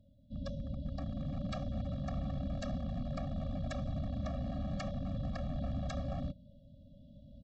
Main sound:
valve